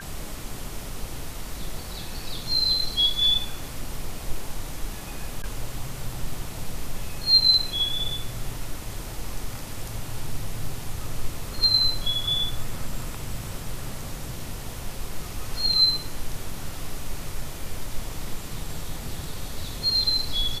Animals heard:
Black-capped Chickadee, Golden-crowned Kinglet, Ovenbird